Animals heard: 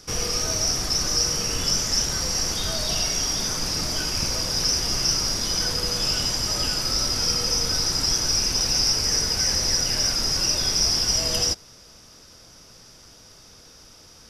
Black-billed Thrush, Blue-gray Saltator, Buff-throated Saltator, Green-backed Trogon, Undulated Tinamou, White-throated Toucan, White-winged Becard